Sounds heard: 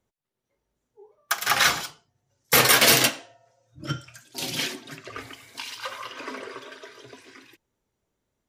cutlery dishes, running water